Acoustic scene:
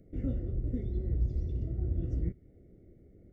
park